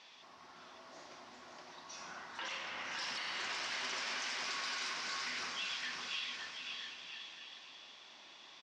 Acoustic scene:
elevator